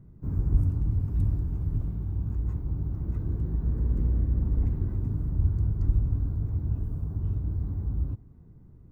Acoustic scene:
car